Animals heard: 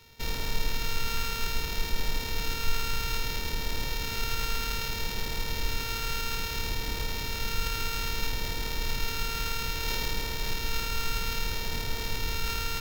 Hawaii Amakihi, Warbling White-eye